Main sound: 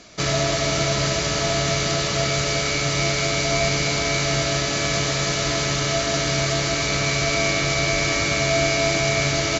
pump